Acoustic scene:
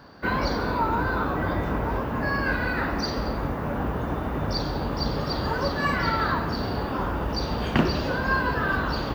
residential area